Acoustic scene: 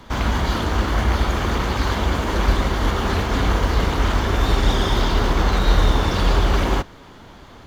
park